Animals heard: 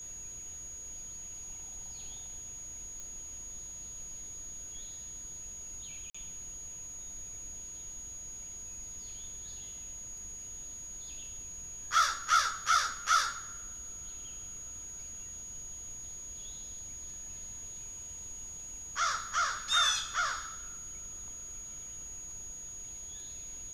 American Crow, Blue Jay, Blue-headed Vireo, Ovenbird, Red-eyed Vireo